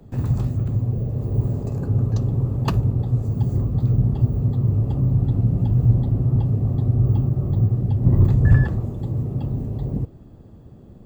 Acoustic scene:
car